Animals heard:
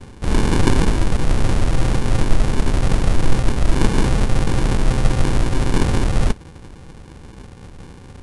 Eastern Wood pewee, Red-eyed Vireo, Scarlet Tanager